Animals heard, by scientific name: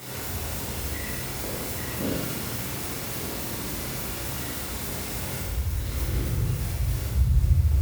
Gomphocerus sibiricus